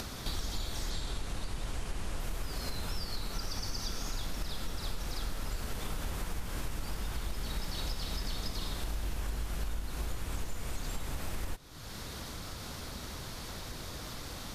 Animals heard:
Black-throated Blue Warbler, Blackburnian Warbler, Ovenbird